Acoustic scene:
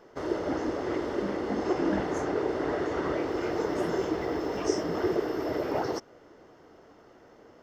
subway